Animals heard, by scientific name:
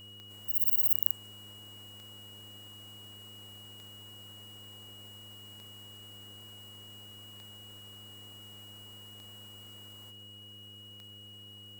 Platycleis iberica